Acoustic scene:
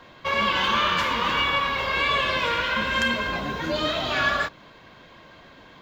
park